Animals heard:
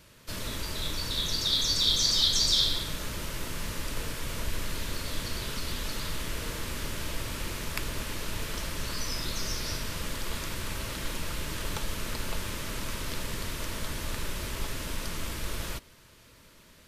Canada Warbler, Ovenbird